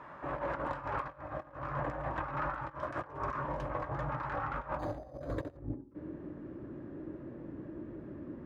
This is one of those Office Water Cooler bottles rolling its got nice low end, I've even forced downsampled it to play at 8000k or something and it sounds like some spaceship ambience or something.